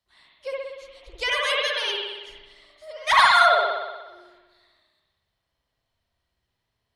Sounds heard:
yell, shout, human voice